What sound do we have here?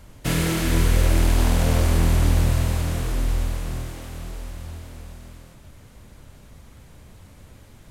Swooshy-Drone
A deep scifi drone with slow swooshes and a pitch sweep